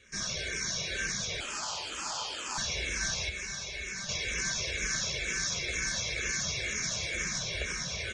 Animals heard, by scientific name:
Psaltoda plaga